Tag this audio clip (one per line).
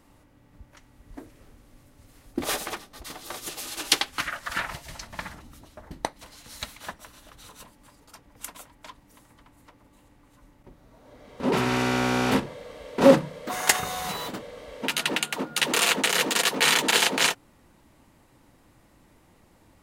print
braille
embosser
paper